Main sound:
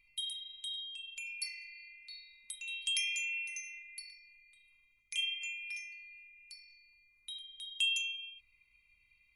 bell